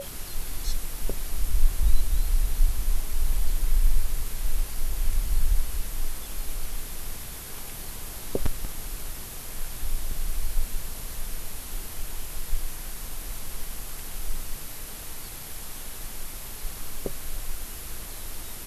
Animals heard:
Hawaii Amakihi